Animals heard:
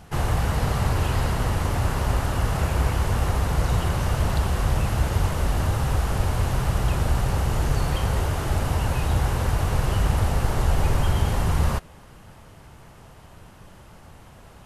Gray Catbird